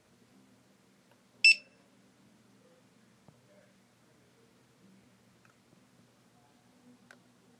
Scanner beeping sound
Scanning barcode with a scanner in a storage closet
supermarket, office, scanner, radio, scan